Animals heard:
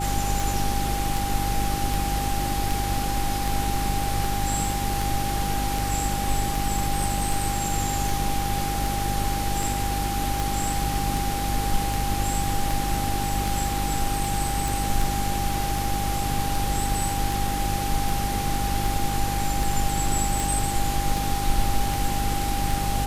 Golden-crowned Kinglet